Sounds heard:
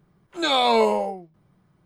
male speech and man speaking, speech, human voice